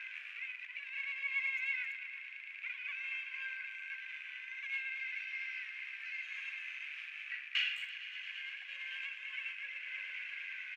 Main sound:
mosquito